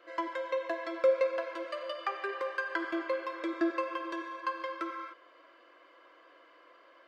ambient flurry
synth, ambience, pad